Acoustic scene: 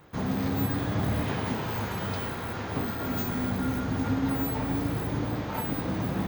bus